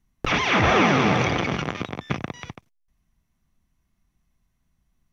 6505 raw tail
The first of a new sample pack hot out of the oven. I suspect this would not show up if I was feeding the amp with an actual guitar sound due to the small level of in-line noise. But I was feeding the amp with a short drum sample just to create this glitch effect.I used a reverse gate in Ableton Live to cut out the main part of the sound (the drum sample) which would be too loud and increased the gain so the tail sound was clearly audible.
crisp, electronic, glitch, amp-simulation, amp-modelling, noise, digital